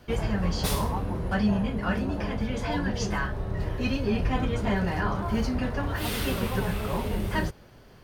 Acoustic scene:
bus